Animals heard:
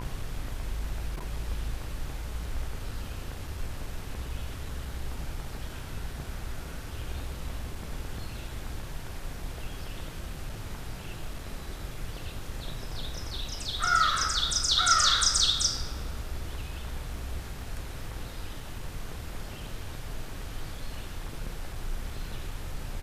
American Crow, Ovenbird, Red-eyed Vireo